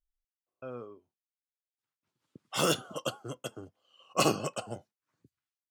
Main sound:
cough